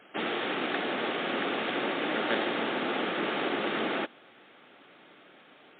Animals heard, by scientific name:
Dociostaurus jagoi